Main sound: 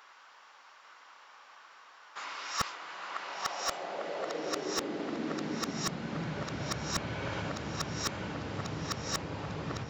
valve